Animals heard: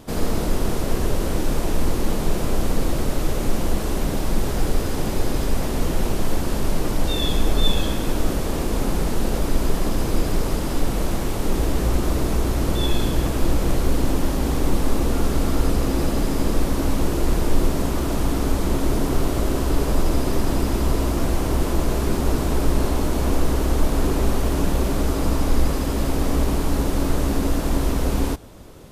Blue Jay, Dark-eyed Junco